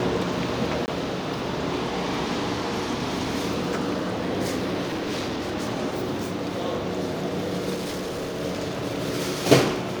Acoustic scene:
residential area